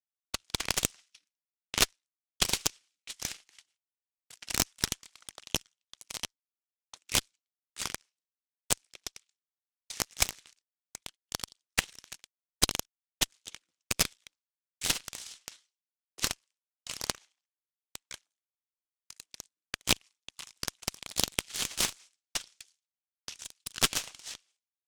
wood-impacts-breaking-stretching
field-recording, wood, breaking, impacts